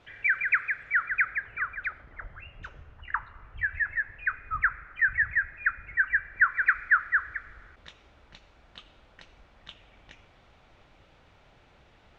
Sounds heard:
bird vocalization and bird call and bird song, bird, wild animals, animal